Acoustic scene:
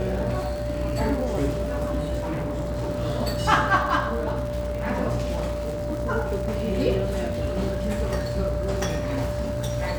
restaurant